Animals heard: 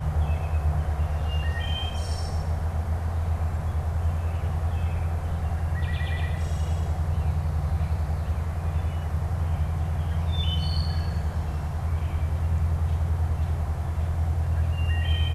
American Robin, Wood Thrush